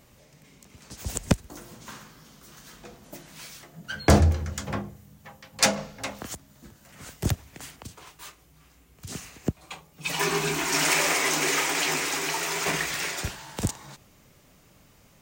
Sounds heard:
door open close, footsteps, light switch, toilet flushing